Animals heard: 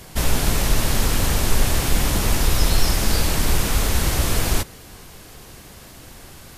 Yellow-rumped Warbler